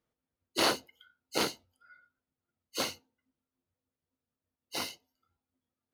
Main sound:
sniff